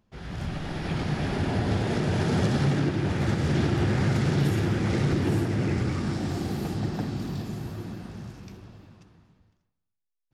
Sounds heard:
vehicle